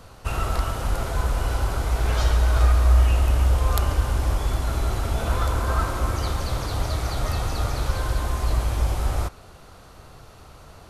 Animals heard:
Canada Goose, Swamp Sparrow